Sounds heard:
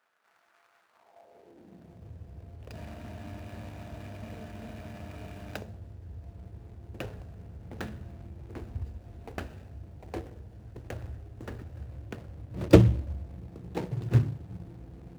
bell ringing, door open close, footsteps